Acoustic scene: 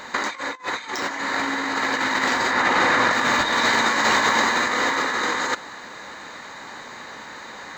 bus